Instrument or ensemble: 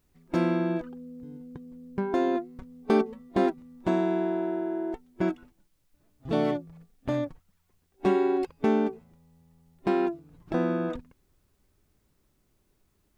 acoustic guitar